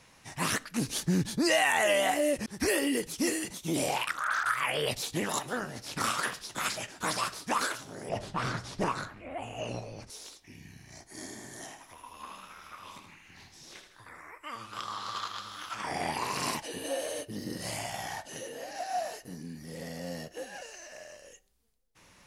A raging infected sees humans and chases them while screaming.
Mater Morrigan Films 2018
terrifying, thrill, creepy, hunter, human-chase, nightmare, run-for-your-life, suspense, spooky, killer, terror, horror, I-Am-Leyend, 28-Days-Later, freak, World-War-Z, scary, fear, The-Last-Man-on-Earth, Left-4-Dead, monsters, persecution, infected, zombies, insane, The-Walking-Dead, sinister, Omega-Man